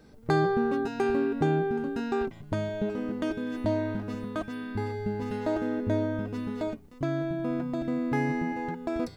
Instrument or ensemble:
acoustic guitar